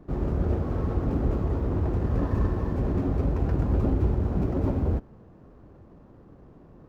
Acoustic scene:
subway station